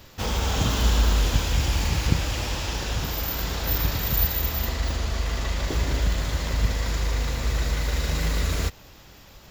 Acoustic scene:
street